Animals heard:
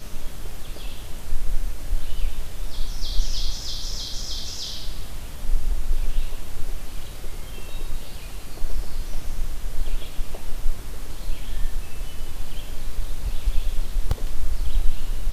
Black-throated Blue Warbler, Hermit Thrush, Ovenbird, Red-eyed Vireo